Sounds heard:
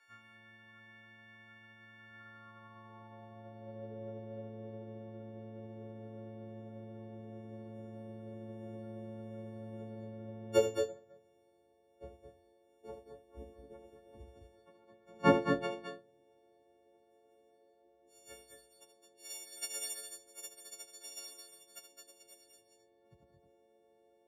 cutlery dishes, footsteps, microwave